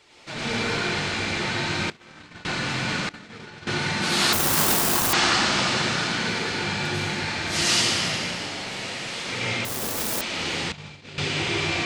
Short segment of a ride on the Music Express on Morey's Pier in Wildwood, NJ recorded with DS-40 and edited in Wavosaur.